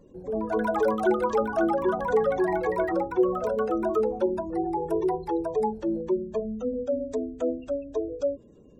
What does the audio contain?
bali xylophone
Two men playing xylophone. One 20 second sample is looped 5 times (or so), but it sounds good.
instrumental, music, traditional